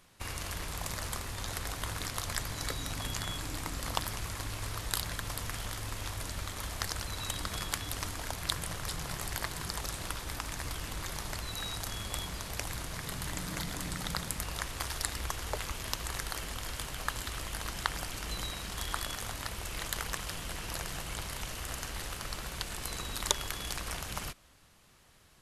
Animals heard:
Black-capped Chickadee, Wood Thrush